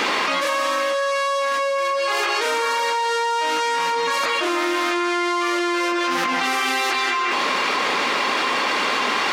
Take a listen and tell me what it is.
Two pairs of trumpets randomly burst out pentatonic movements in a fixed rhythm while a solo trumpet swells above them, with the pentatonic tonal center shifting occasionally. This is totally synthetic, output from an AnalogBox 2.41 circuit that I built as a way of toying with some ideas for how to generate a decent-sounding trumpet. There are no samples involved in the synthesis, as it is accomplished by low-level oscillators, delays, filters, and such things as that. One of the interesting aspects of this experiment is that I got much better results (as in this circuit) by letting what I call the "attack burble" (the brief modulations of the waveform at the onset) be controlled by a resonant delay. The accompanying trumpets and the solo trumpet use somewhat different circuits, and they are not interchangeable, surprisingly.
abox, brass, fanfare, music, synthetic, trumpets